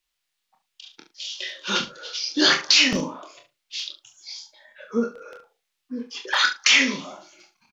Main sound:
sneeze